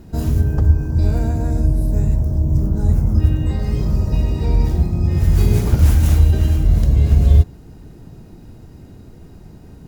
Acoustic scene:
car